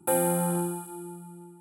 calming bell notification